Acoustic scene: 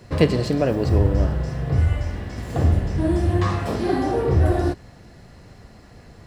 cafe